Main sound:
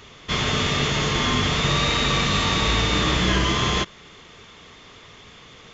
pump